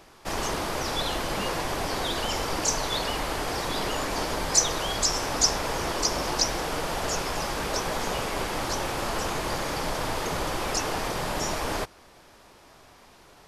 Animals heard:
Rufous-capped Warbler